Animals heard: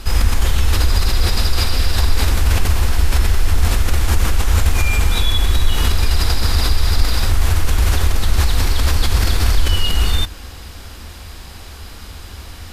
Blackburnian Warbler, Dark-eyed Junco, Hermit Thrush, Ovenbird, Red-eyed Vireo